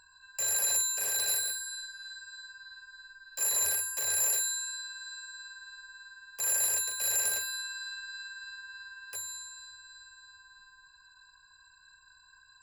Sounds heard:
telephone, alarm